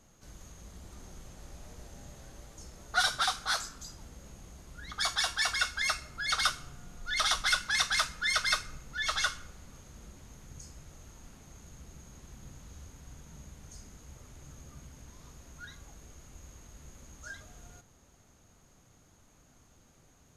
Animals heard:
Gray-headed Chachalaca, Rufous-capped Warbler